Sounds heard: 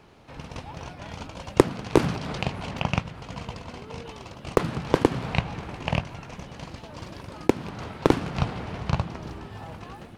fireworks, explosion